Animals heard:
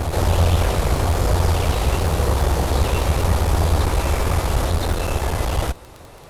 Red-eyed Vireo